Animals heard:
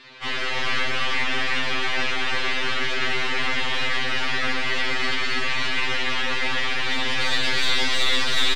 Black-throated Green Warbler, Ovenbird, Yellow-bellied Sapsucker